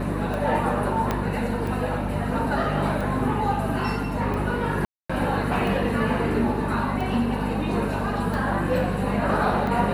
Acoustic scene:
cafe